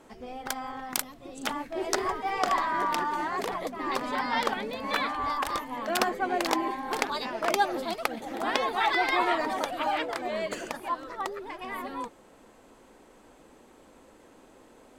Nepali Village Song
A group of Nepalis singing to my wife.